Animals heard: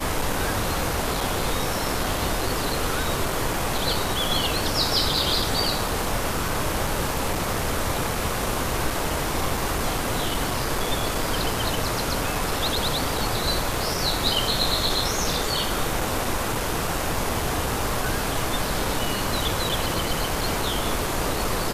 Fox Sparrow, Mountain Quail